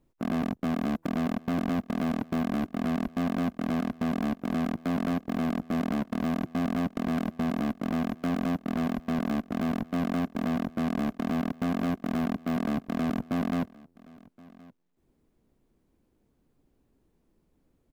Old School Psy Bass E Arabic 142bpm
oldschool, startpack, Psytrance